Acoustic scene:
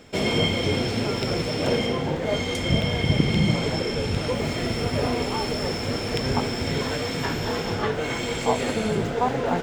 subway